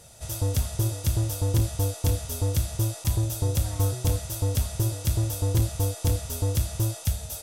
Loopy Sound Effect Jam
Nice sound to use it as loops and ringtones.
funky, jam